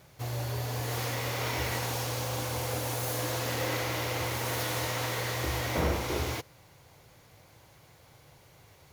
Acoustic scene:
restroom